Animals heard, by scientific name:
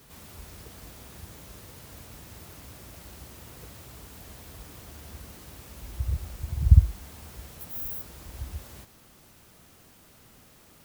Ephippiger diurnus